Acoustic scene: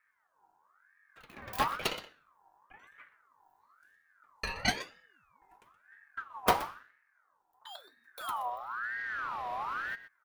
kitchen